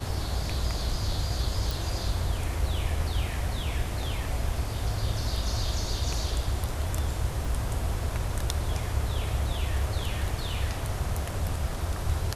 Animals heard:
Northern Cardinal, Ovenbird